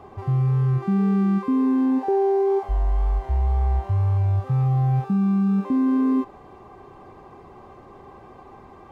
psc puredata synth